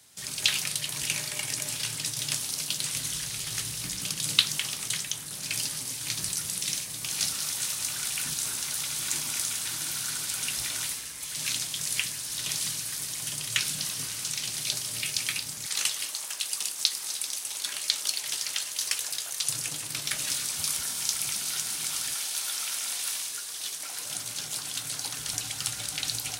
stall shower
A shower... start to finish
SonyMD (MZ-N707)
shower, splash, water